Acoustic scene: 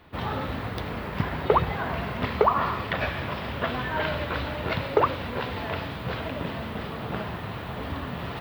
residential area